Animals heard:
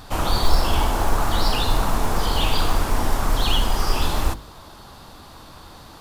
Red-eyed Vireo